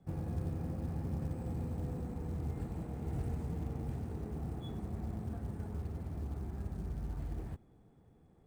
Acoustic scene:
bus